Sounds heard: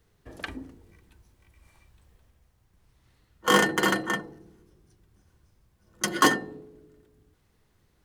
thump and thud